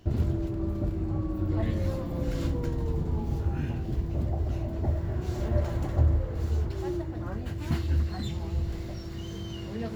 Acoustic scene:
bus